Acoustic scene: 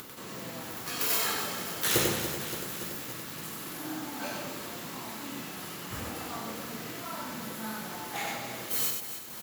crowded indoor